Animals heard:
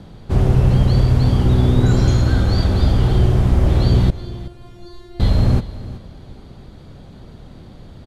American Goldfinch, Black-capped Chickadee, Downy Woodpecker, Eastern Wood-Pewee